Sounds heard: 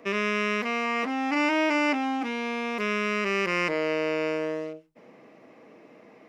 wind instrument and woodwind instrument, musical instrument, music